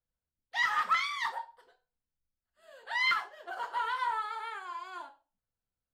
woman screaming in desperation dramatic intense
desperation, woman, intense, screaming, dramatic